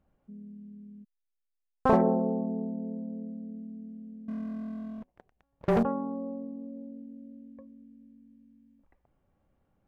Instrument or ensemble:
electric guitar